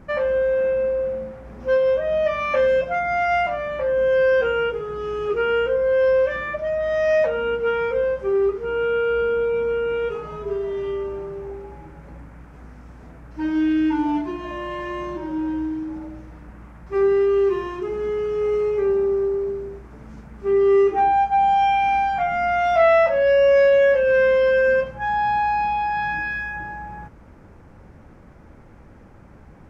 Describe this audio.
Saint Seans Sonata for Clarinet practice performance session